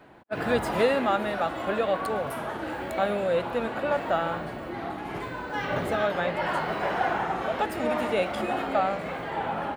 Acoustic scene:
crowded indoor